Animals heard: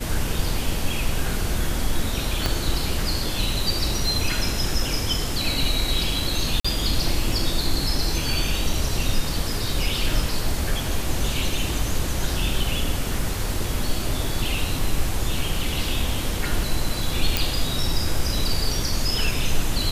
Black-and-white Warbler, Eastern Wood pewee, Ovenbird, Red-eyed Vireo, Winter Wren